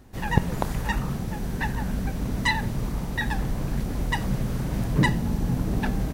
Fotja i altres
Coots in the Delta of Llobregat. Recorded with a Zoom H1 recorder.
Coots, fotja, altres, Deltasona, Llobregat